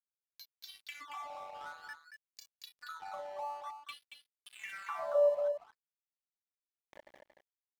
Monochord - arpeggio V4
Homemade monochord tuned to a diatonic scale
Recorded using Reaper and Rode NT1000 microphone
arpeggio, diatonic, harmonic, medieval, melodic, monochord, pythagorus, relax, relaxing, scale, solfeggio, therapeutic, therapy, wooden